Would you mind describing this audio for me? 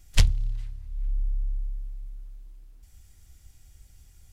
Balloon Bass 04
Balloon Bass - Zoom H2